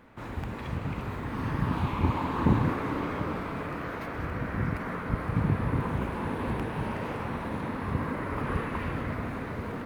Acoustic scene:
residential area